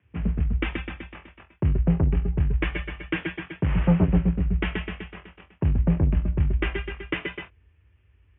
120 Metallic Beat 02
4 bar Glitch/IDM drum loop. 120 BPM.